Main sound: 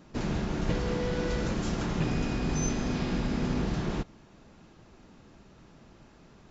slide rail